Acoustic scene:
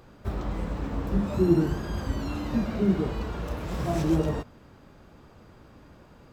street